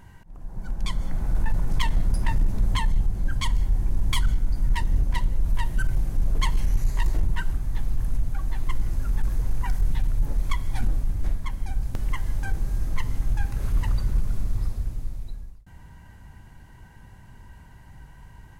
fotja aguait del sabogal
The sound of a coot. Recorded with a Zoom H1 recorder.